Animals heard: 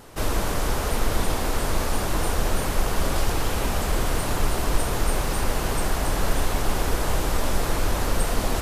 Eastern Chipmunk